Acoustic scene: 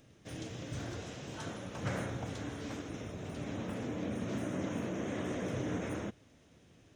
crowded indoor